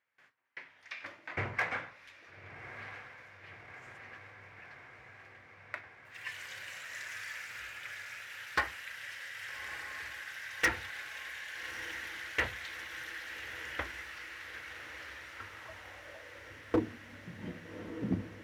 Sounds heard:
door open close, footsteps, running water, wardrobe drawer open close